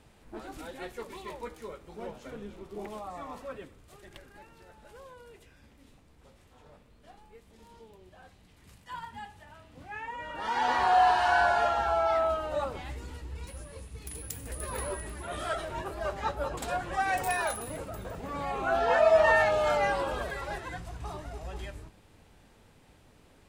wedding guests
Guests at the wedding are expecting the newlyweds. Cheers. The rustle of the wrapper of the bouquets. Coins are poured onto concrete steps. Conversations in Russian.